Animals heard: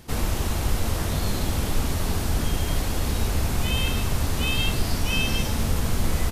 Eastern Wood pewee, Northern Parula, Red-breasted Nuthatch